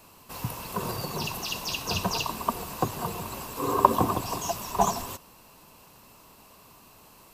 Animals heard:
Black-and-white Mannikin